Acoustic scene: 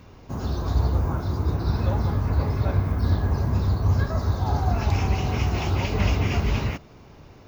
park